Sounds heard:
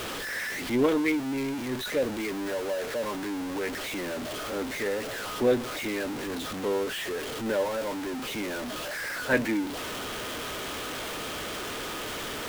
male speech and man speaking, speech, human voice